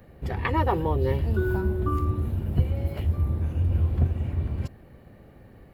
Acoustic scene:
car